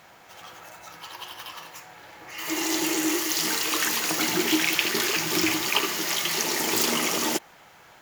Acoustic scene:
restroom